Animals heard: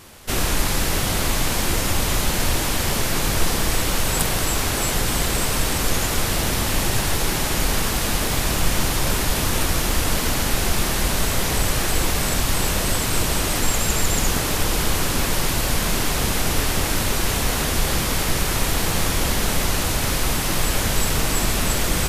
Golden-crowned Kinglet